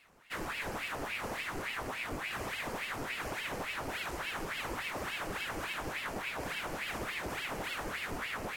No juice sound.
blender, audio, sound, juice, empty